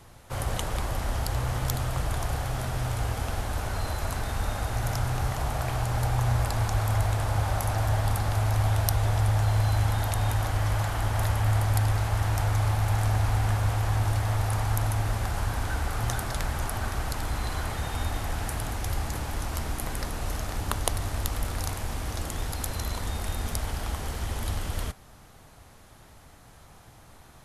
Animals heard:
American Crow, Black-capped Chickadee